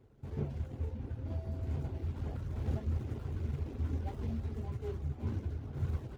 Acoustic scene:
bus